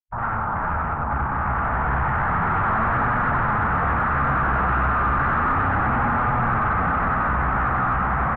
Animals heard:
Northern Cardinal